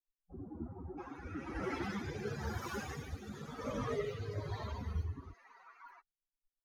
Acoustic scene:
street